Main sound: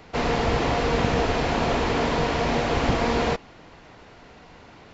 fan